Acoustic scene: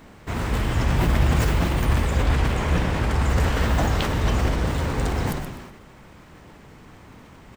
residential area